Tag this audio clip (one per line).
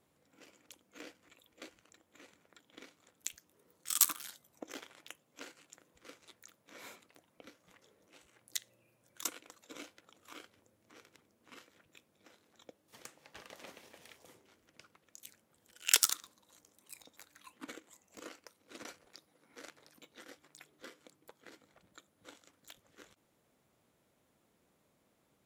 crunchy
OWI
chewing
crisps
dry-food
sfx
chips
sound-effect
eating